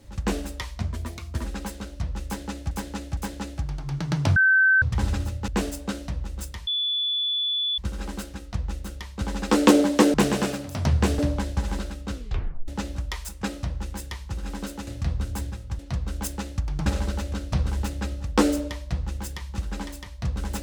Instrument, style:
drum kit, latin